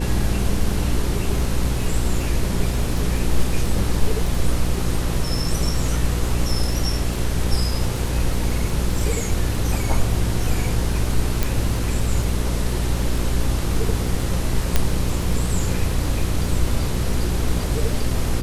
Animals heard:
unidentified bird